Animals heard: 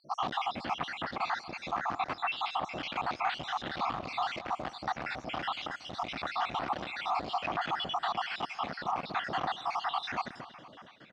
Hermit Thrush, Ovenbird